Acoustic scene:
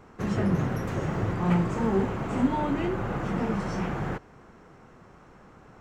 bus